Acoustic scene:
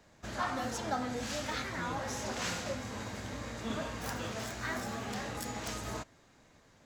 cafe